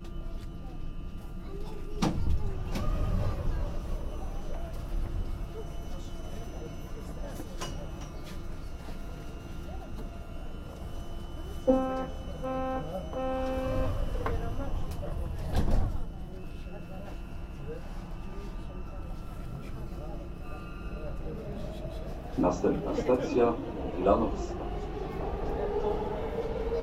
Metro Underground Tube Warsaw PL
Tube, Metro, Subway in Warsaw Poland
subway, tube, underground